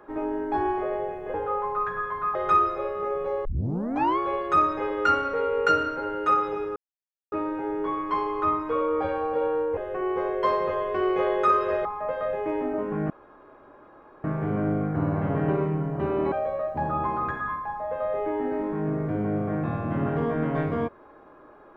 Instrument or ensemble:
solo piano